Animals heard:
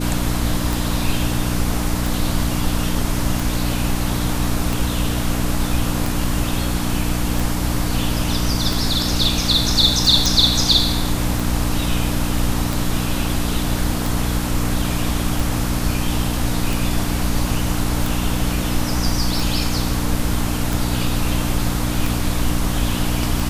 Chestnut-sided Warbler, Ovenbird, Red-eyed Vireo